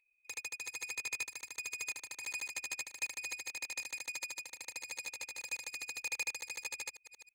Sci-fi Gun Shot - Maths } Macro-Osc Mutable Inst. Braids
gun shot maths macro oscillator mutable braids instrument make noise sounds environment natural surrounding field-recording ambient ambience noise scrub sci fi
fi, gun, surrounding, macro, make, ambience, sci, oscillator, braids, environment, instrument, sounds, shot, natural, field-recording, noise, ambient, scrub, maths, mutable